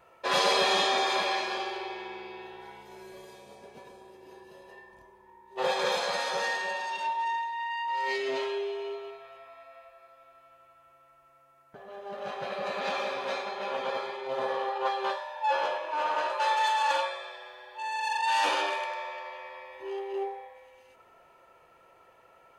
Vintage cymbal from the 50s, 60s, 70s? I'm demo playing it. Mono recorded in a dry room (Q-Factory rehearsal space in Amsterdam) with Shure SM58 going into MOTU Ultralite MK3.